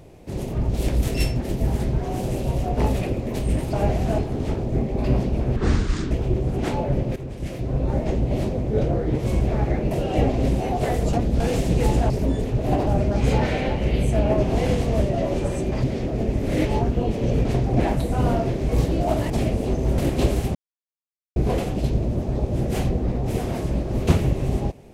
Target superstore on a Wednesday evening
Recording of a Target supermarket at around 6pm on a weekday evening
field-recording, shopping, shop, superstore, Target, supermarket, ambience